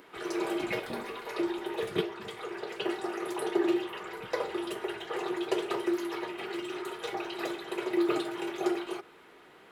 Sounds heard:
fill (with liquid), trickle and dribble, liquid, pour